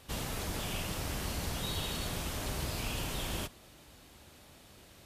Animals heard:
Ovenbird, Red-eyed Vireo